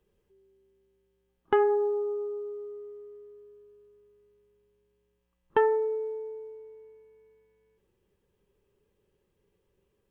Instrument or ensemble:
electric guitar